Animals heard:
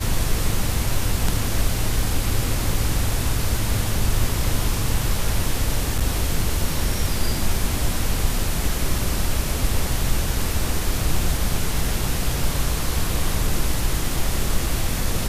Black-throated Green Warbler